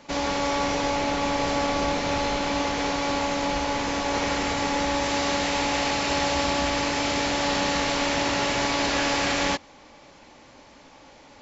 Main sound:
fan